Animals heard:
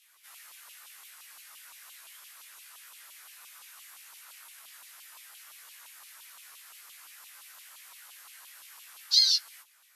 Hawaii Amakihi, House Finch